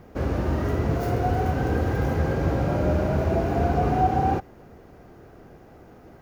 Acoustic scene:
subway